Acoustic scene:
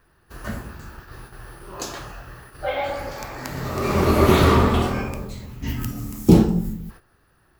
elevator